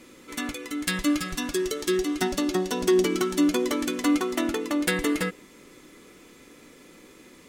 I'm so plucked
Sampled plucked instruments combined in my music software for a song I was writing.